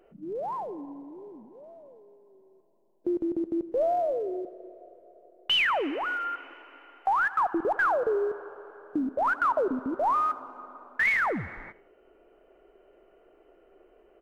robots have feelings
some small voice ideas for a robotic character.